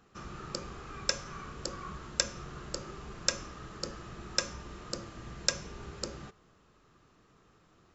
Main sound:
valve